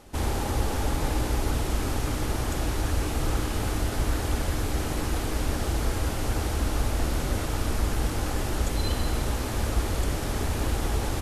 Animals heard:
Gray Catbird